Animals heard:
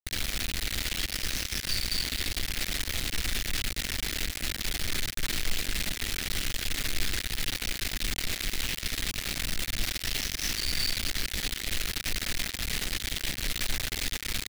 Black-throated Green Warbler, Red-eyed Vireo